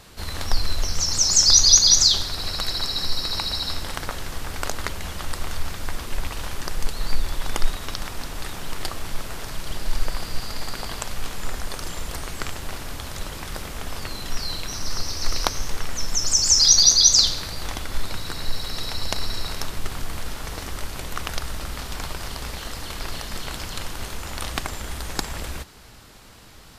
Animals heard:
Black-throated Blue Warbler, Blackburnian Warbler, Chestnut-sided Warbler, Eastern Wood pewee, Ovenbird, Pine Warbler